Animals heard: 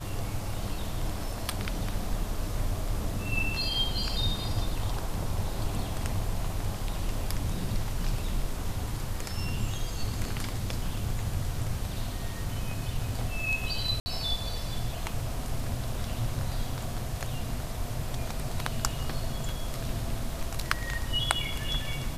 Hermit Thrush